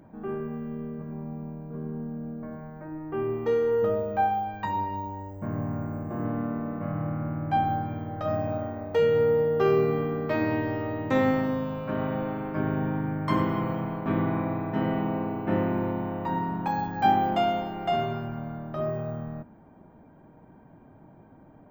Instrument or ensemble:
solo piano